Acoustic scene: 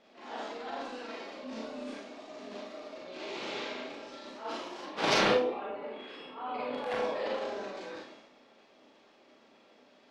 crowded indoor